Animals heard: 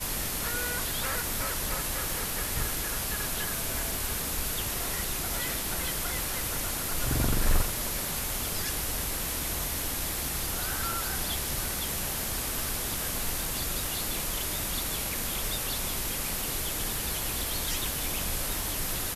Erckel's Francolin, Hawaii Amakihi, House Finch